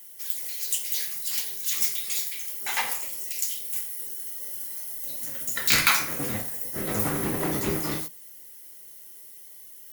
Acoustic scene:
restroom